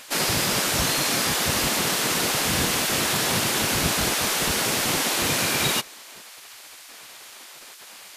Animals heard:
Hermit Thrush